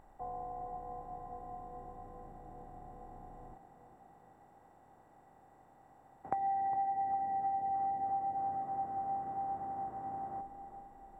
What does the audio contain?
Two glasses tapped with soft object